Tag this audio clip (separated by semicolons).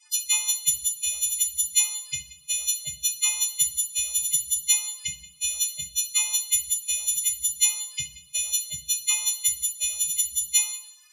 bass; beat; dance; drum; dubstep; electro; electronic; loop; loopable; realistic; remix; synth; tamax; techno; trance